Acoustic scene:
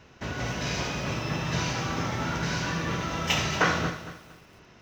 crowded indoor